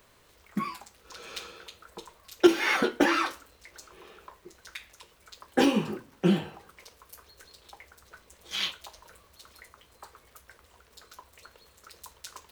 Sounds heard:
cough, respiratory sounds